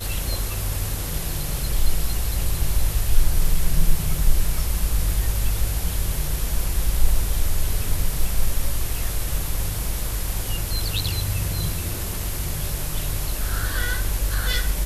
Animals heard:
Erckel's Francolin, Eurasian Skylark